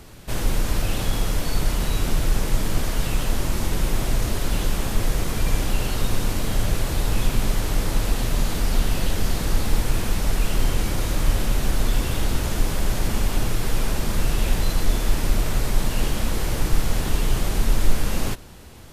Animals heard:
Hermit Thrush, Ovenbird, Red-eyed Vireo